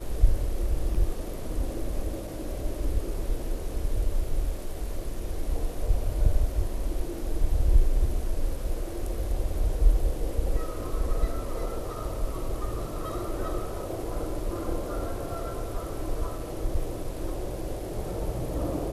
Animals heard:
Canada Goose